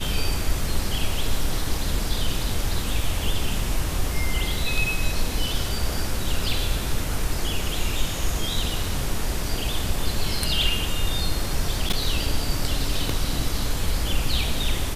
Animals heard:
Hermit Thrush, Ovenbird, Red-eyed Vireo